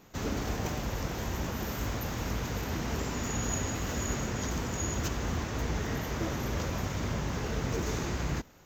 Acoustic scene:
street